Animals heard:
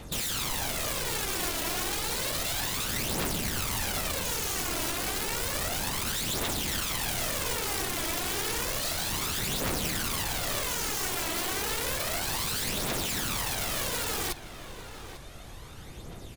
Black-capped Chickadee